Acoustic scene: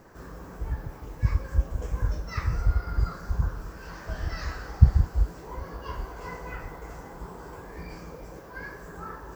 residential area